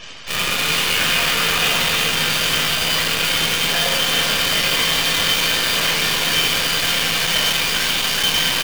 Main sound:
pump